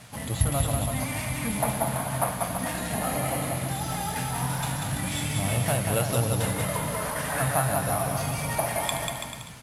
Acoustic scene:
restaurant